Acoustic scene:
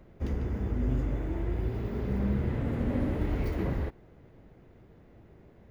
bus